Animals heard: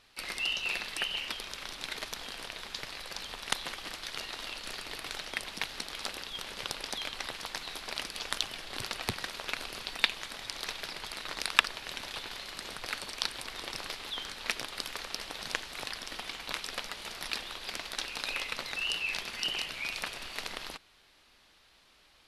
Red-billed Leiothrix